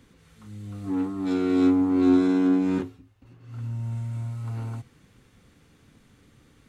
Chair creaking on the floor
I move my chair and it creacks. Recorded with Oktava MK-419.
chair, room-recording, movement